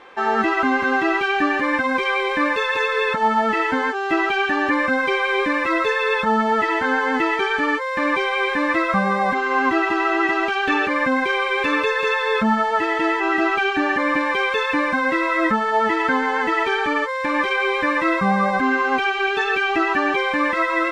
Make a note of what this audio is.
Pixel Cyber Forest Melody Loop version 01
Adventure in pixel cyber forest or anything related.
Thank you for the effort.
2d, adventure, chiptune, loop, loopable, melody, music, Netherlands, pixel